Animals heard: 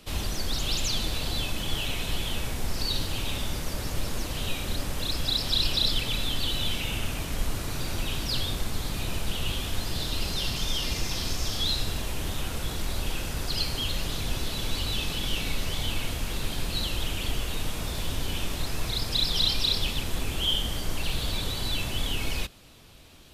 Blue-headed Vireo, Chestnut-sided Warbler, Mourning Warbler, Ovenbird, Red-eyed Vireo, Veery